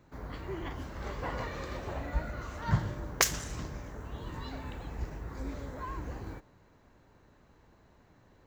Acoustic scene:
park